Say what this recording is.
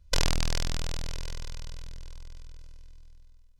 This is a sample of electronic interference. It was created using the electronic VST instrument Micro Tonic from Sonic Charge. Ideal for constructing electronic drumloops...